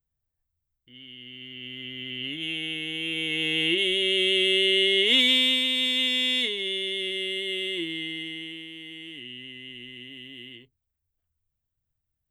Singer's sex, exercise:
male, arpeggios